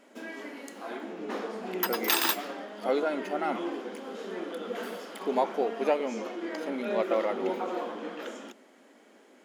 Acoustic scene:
restaurant